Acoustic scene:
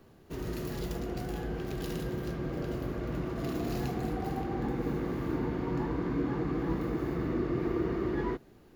subway